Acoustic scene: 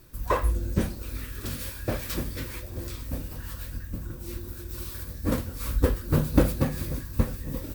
restroom